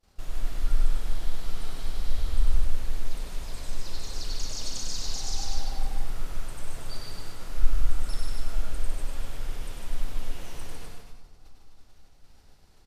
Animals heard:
American Crow, American Robin, Hairy Woodpecker, Ovenbird